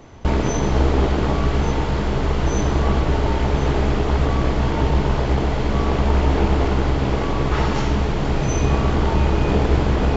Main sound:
fan